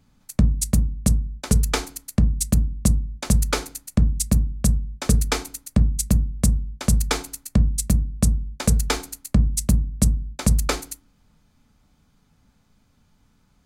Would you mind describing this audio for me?
futuregarage-loop2
Here's a Future Garage drum break, snares on the 4th downbeat. 134.